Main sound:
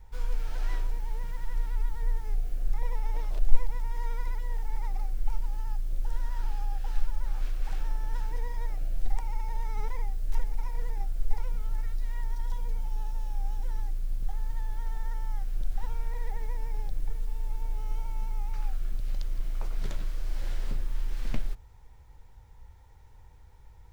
mosquito